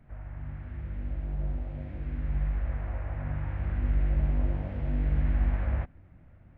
Cinematic Dramatic Buildup
Album: Cinematic sounds
build-up, film, haunted, horror, movie, phantom, scary, suspense, thriller